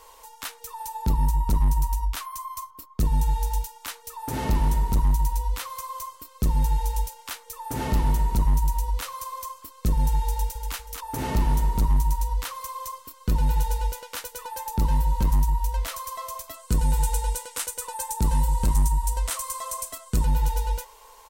I am a gansta
bass-boost, beat, gansta, hip-hop, instrumental, loop, old-school, punch, sub-bass